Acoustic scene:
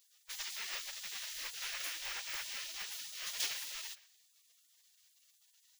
cafe